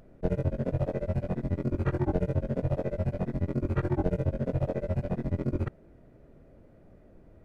grain002atonal
Granular electronic industrial beat/sound.
ambient, atonal, dark, electronic, granular, industiral, loop